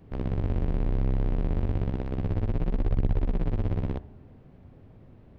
Something like PWM, but not really.